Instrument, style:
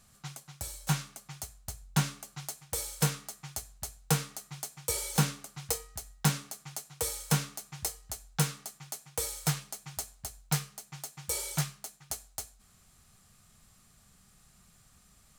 drum kit, funk